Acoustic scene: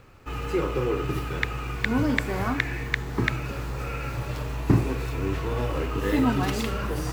restaurant